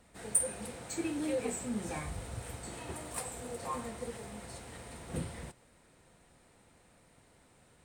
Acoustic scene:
subway